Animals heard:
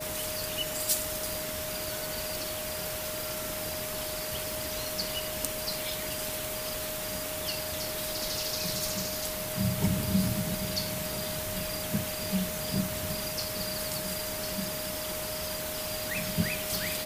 Mariqua Sunbird, Slate-colored Boubou